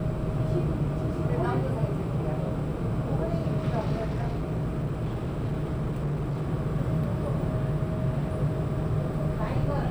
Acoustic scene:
subway